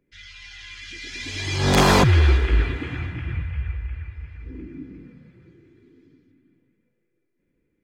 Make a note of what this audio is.
Trailer hit 9
Industrial Sounds M/S Recording --> The recorded audio is processed in logic by using different FX like (reverse/reverb/delay/all kinds of phasing stuff)
Enjoy!
cinema, effect, garage, woosh, hits, fx, effects, film, sound, boom, design